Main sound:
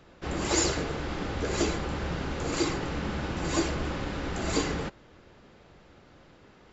slide rail